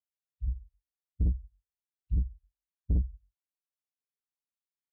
Sonido de pasos de criatura grande